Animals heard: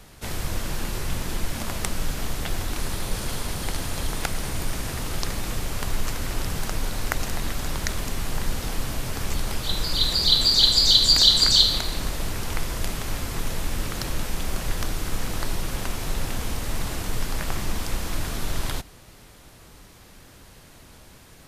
Ovenbird, Red Squirrel